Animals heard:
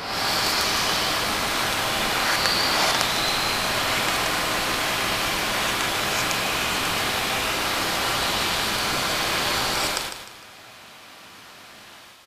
Eastern Wood pewee, Ovenbird